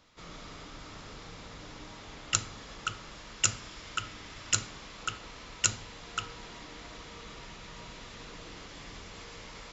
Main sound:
valve